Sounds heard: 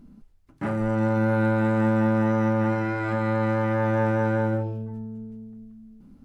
bowed string instrument, musical instrument, music